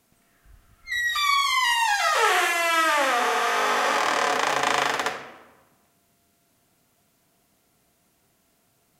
Wooden Door Squeaking Opened Slowly 2
Series of squeaky doors. Some in a big room, some in a smaller room. Some are a bit hissy, sorry.
opening, squeeky, screech, shrill, gate, wooden, slide, cacophonous, squeak, squeek, open, closing, portal, close